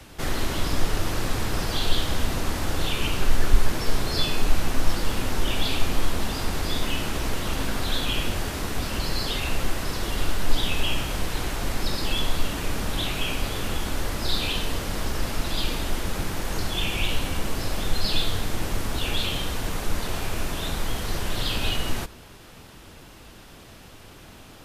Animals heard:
Red-eyed Vireo